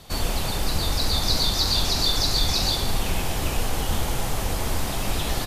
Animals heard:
Ovenbird, Scarlet Tanager, White-throated Sparrow